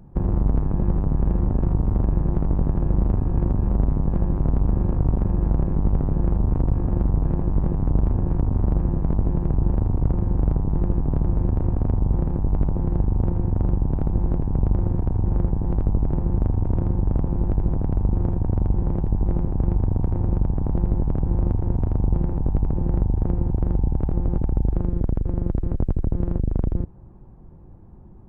Drones and sequences made by using DSI Tetra and Marantz recorder.
Analog, Synth, Tetra